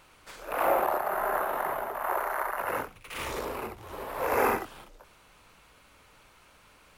3 Headed Dog
I made this sound using my vocals and untuning them on each layer audio of the same sound.
Animal, Attack, Big, Breath, Creature, Dog, Eating, Fantasy, Fire, Growl, Horror, Large, Monster, Roar, Scary, Scream, Slow, Snarl, Whoosh, Zombie